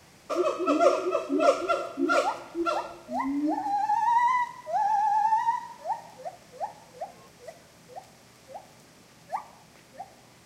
Groups of Siamangs and Lar Gibbons calling to each other from separate islands, with a waterfall in the background. This was recorded closer to the island where the Lar Gibbons were. Recorded with a Zoom H2.
primates, island, waterfall, asia, ape, monkey, siamang, zoo, tropical, gibbon, rainforest, field-recording, jungle, exotic